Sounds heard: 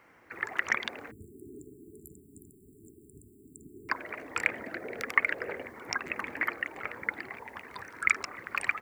stream, water